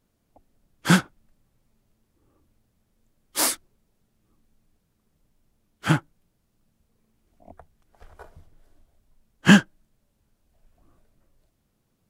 Gasps Male Quick
Various quick male gasps. Recorded with a Sennheiser ME-66 into a Sound Devices MixPre-D into a Tascam DR-40.
Male, Gasps, Gasp, Quick-Gasp